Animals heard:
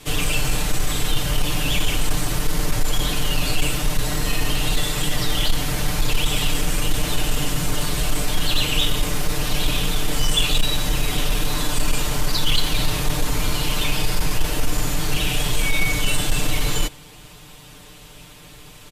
Eastern Wood pewee, Hermit Thrush, Red-eyed Vireo